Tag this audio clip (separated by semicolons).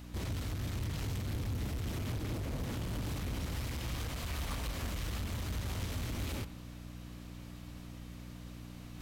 airplane; parc; plane